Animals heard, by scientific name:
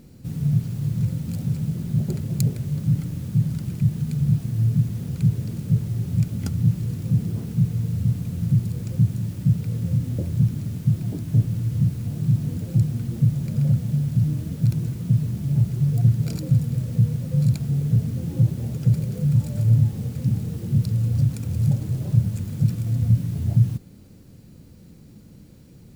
Eumodicogryllus bordigalensis